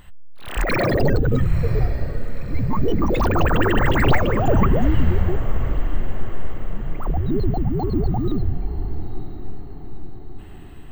Crystal underwater
I like those deep clear sounds.
underwater, deep, crystal